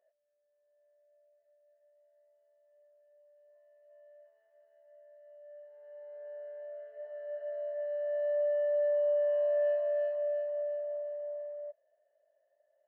Hymn Of Heaven
A short radiant soundscape. Can be used in any project. Enjoy :)